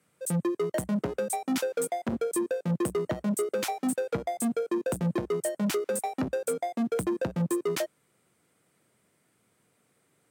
Electro-loop-102-bpm
ambient, electro, loop